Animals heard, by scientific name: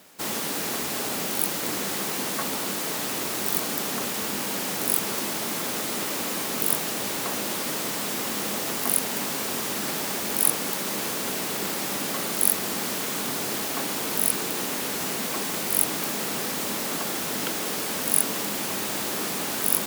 Barbitistes ocskayi